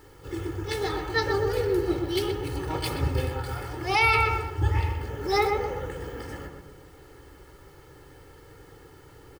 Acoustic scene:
park